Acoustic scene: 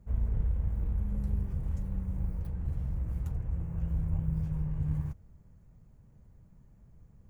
bus